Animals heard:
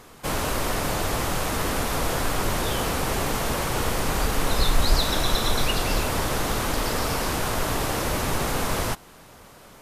Fox Sparrow